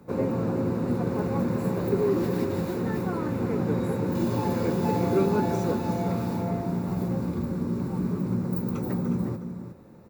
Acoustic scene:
subway